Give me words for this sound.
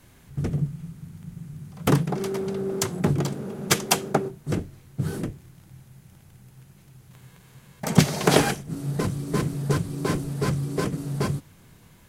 Jet Page Printing
Page printed with jet-ink printer
Please check up my commercial portfolio.
Your visits and listens will cheer me up!
Thank you.
jet, printer, page, ink, field-recording, jet-printer, printing-page, printing